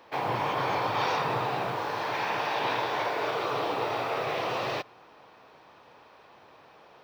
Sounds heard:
aircraft, vehicle